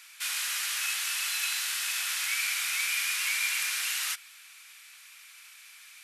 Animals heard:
Tufted Titmouse